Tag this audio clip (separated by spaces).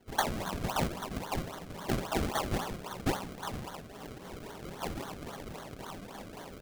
bowl flush old toilet water WC